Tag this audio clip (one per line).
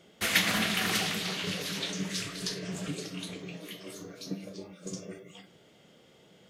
toilet
flush
bathroom
water